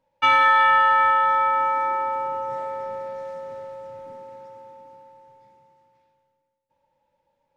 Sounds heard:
church bell, percussion, musical instrument, music, bell